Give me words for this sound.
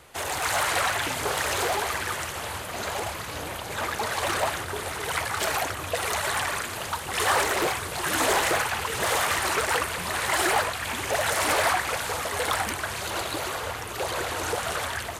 Pienet aallot hiekkarantaan, liplatus / Small waves on the beach, lapping
Järven pienet aallot liplattavat rannassa lähellä.
Paikka/Place: Suomi / Finland / Hiidenvesi
Aika/Date: 21.09.1993